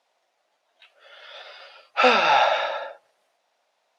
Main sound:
sigh